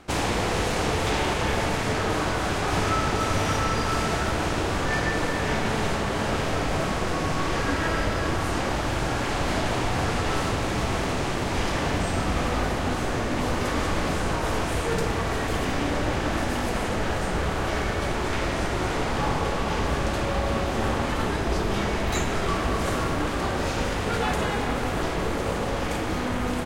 winkel centrum 2 AB
Shopping mall , recorded with DPA miniatures AB setting